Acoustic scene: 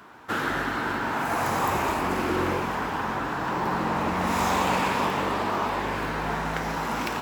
street